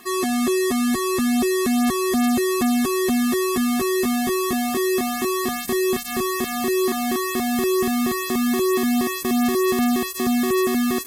scifi alarm 2 - scifihalytys2
scifi alarm made with nordlead 2 and edited with fostex vf16.
scifi, alerts, imaginary, alarm, synthetic